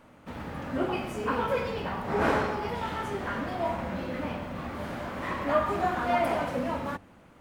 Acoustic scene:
restaurant